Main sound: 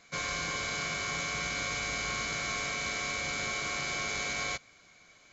pump